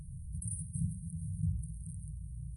Box Of Bottles Put In FF257
Glass bottle sliding in box, glass bumping glass, glass-on-glass tinging, medium to low pitch.
glass-movement, glass-ting